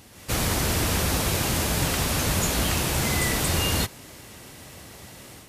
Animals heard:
Hermit Thrush, Red-eyed Vireo